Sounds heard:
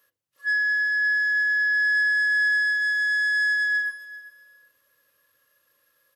wind instrument and woodwind instrument, musical instrument, music